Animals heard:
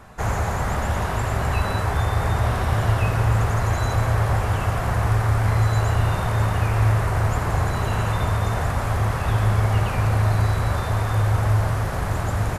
Baltimore Oriole, Black-capped Chickadee